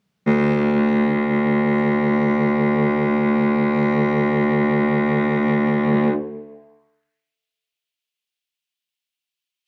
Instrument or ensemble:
cello